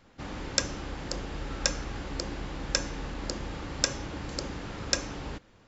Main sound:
valve